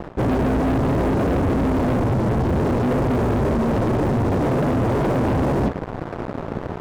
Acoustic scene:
street